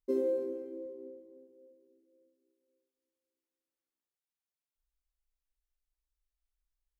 alert3 (version 14)
Bleepy musical sequence, created in reaper using reasynth and some jsfx plugins for processing.
alert, application, attention, beep, bleep, computer, cyberpunk, design, game, game-sfx, interface, sequence, space, synth, ui